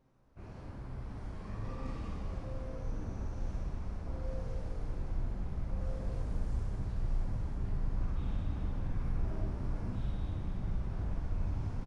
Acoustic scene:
subway station